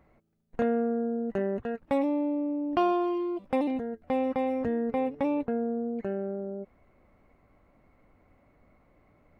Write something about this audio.
guitar melody
acid, apstract, funk, fusion, groovie, guitar, jazz, jazzy, licks, lines, pattern